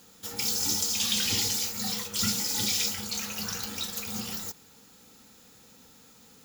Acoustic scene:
restroom